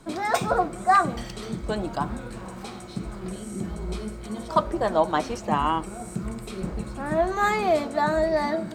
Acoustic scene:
restaurant